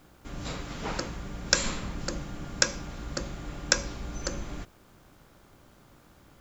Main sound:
valve